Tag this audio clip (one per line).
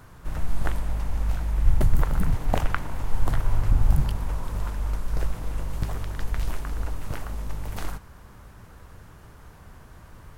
background
kadenze
lane
generator
hum
general-noise
ambient
soundscape
behind-houses
field-recording
scotland